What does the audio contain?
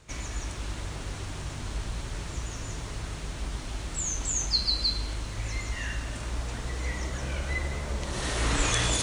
Leaves Walking Forest Late Afternoon Vienna
Leaves Walking Forest Late Afternoon near Vienna